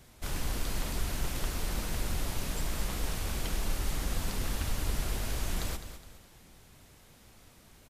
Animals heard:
Black-and-white Warbler